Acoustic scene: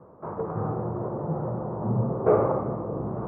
elevator